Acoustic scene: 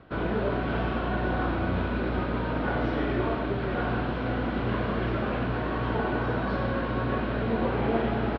subway station